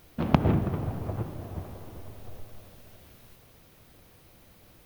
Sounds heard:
fireworks, explosion